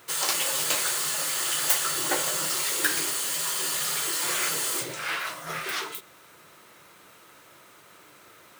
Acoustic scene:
restroom